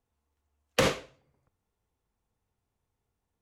The sound of my hatchet hitting a piece of scrap on my workbench. This is, in my opinion, a very accurate hatchet sound.
thump, cut, axe, bam, chop, hack, bang, ax, hatchet, cutting, chopping